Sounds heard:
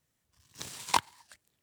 chewing and mastication